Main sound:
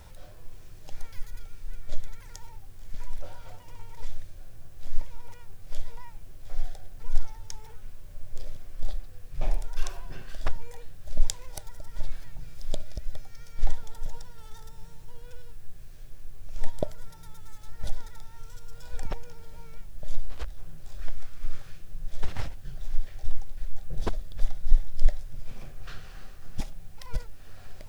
mosquito